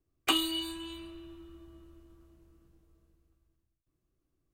catapult for tiny things
recordings of a grand piano, undergoing abuse with dry ice on the strings
scratch, torture, dry